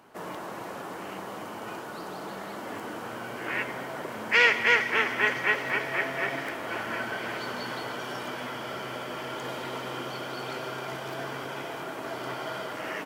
Mallards at the bay.
recorded from the beach with an omnidirectional microphone(Line audios OM1) in mono
with Zoom F4. Has cut away some spaces between the ladders.
bird, birds, F4, field-recording, Line-audio, mallard, mallards, nature, om1, seaside, zoom